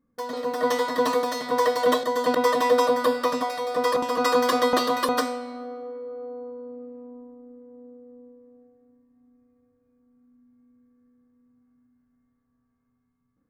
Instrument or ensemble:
dan tranh